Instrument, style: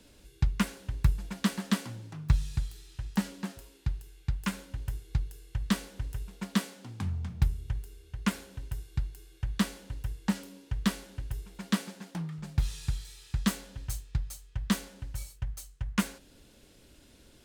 drum kit, rock